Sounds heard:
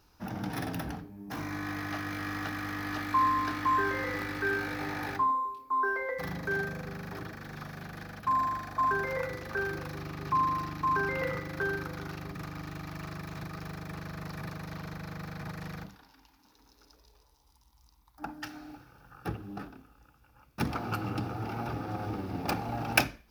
coffee machine, phone ringing